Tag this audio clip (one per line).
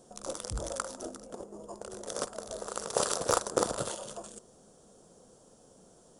candy
crinkle
opens
wrapper